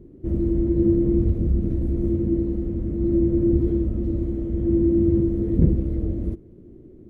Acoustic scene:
bus